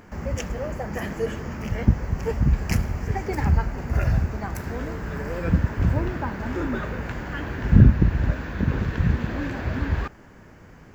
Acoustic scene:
street